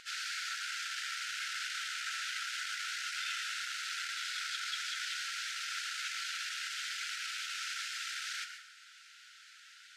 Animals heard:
Ovenbird